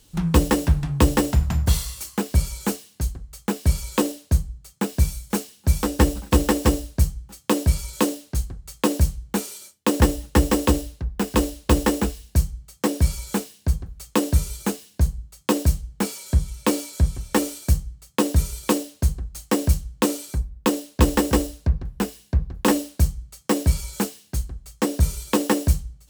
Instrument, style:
drum kit, afrobeat